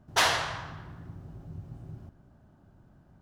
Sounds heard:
clapping, hands